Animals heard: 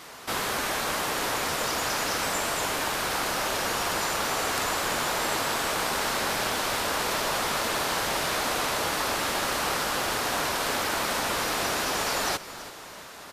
Golden-crowned Kinglet, Unknown